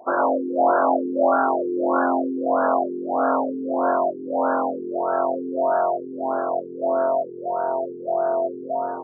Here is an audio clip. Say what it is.
Electric guitar being routed from the output of a bass amp into a Danelectro "Honeytone" miniamp with maximum volume and distortion on both.